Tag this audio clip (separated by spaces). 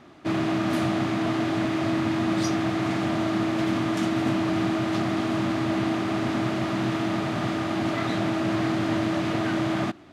general-noise soundscape atmosphere background-sound field recording ambient